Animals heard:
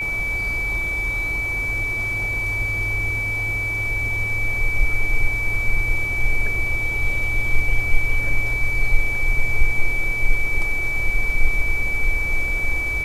Eastern Wood pewee